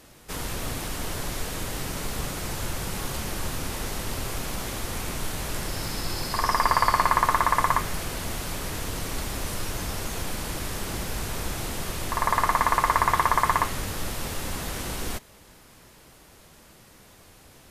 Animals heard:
Hermit Warbler